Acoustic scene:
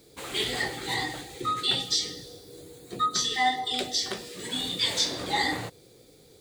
elevator